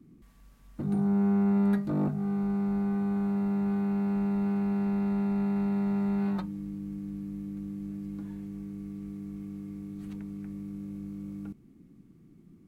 lamp2 amplified
Fluorescent lamp starts with a ballast making 50 Hz noise with different sounds
50hz, fluorescent-lamp, lamp, noise